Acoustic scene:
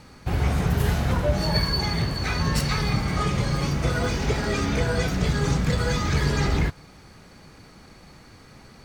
street